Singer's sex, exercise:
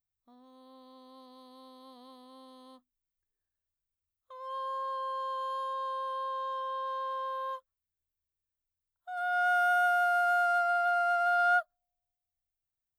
female, long tones